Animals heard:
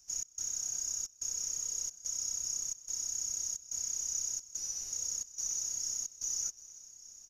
Buff-breasted Wren, Gray-fronted Dove, Little Tinamou